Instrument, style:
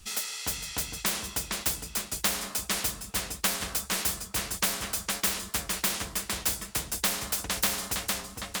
drum kit, rock